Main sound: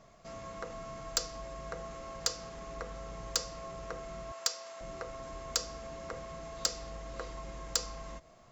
valve